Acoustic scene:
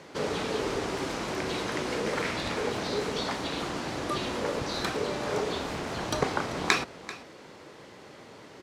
park